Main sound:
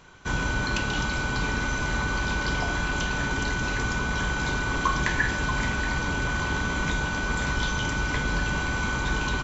pump